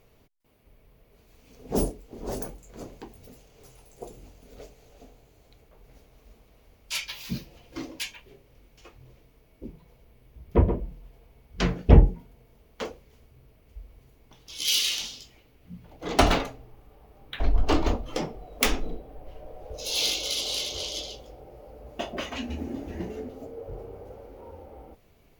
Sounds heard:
footsteps, wardrobe drawer open close, window open close